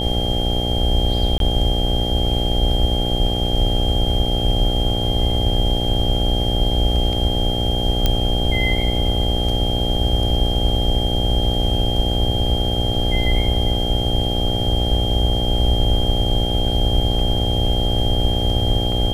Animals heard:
Alder Flycatcher, Blue Jay